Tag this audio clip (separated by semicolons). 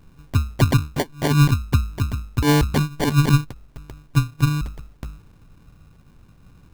analog; kyiv; synth